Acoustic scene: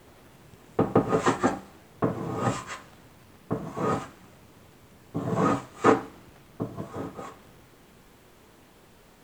kitchen